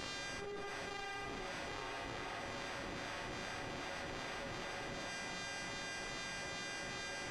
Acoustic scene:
park